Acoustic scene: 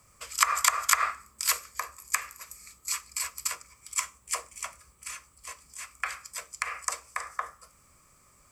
kitchen